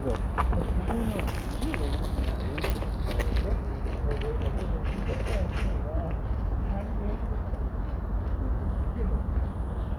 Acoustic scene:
park